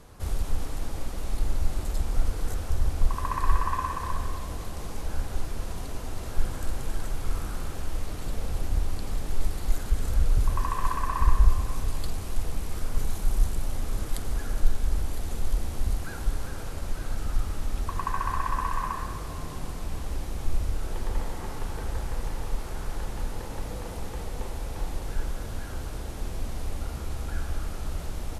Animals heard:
American Crow, Yellow-bellied Sapsucker, unidentified bird